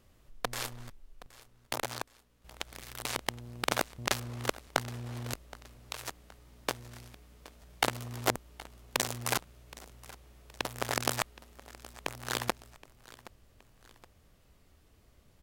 Shorted out leads of a 12volt transformer. SM58 to Mackie to Extigy sound card